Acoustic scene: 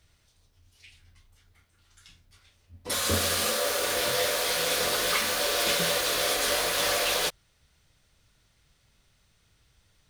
restroom